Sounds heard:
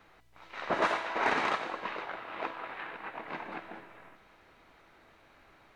thunder, thunderstorm